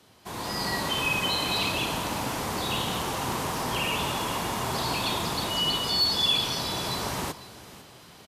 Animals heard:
Eastern Wood pewee, Hermit Thrush, Ovenbird, Red-eyed Vireo